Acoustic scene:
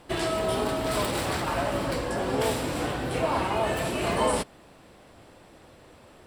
crowded indoor